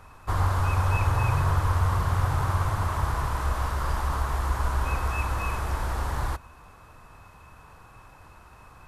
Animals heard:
Tufted Titmouse